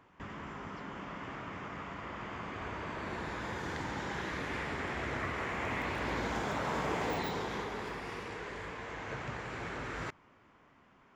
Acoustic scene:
street